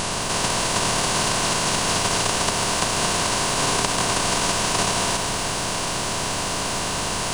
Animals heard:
Black-and-white Mannikin